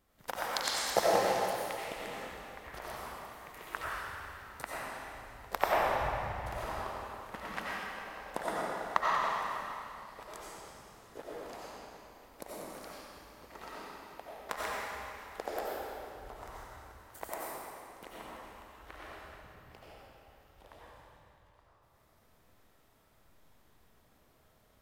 Forest Walk
A walk in the forest. Footsteps are audible. Greece, 2019.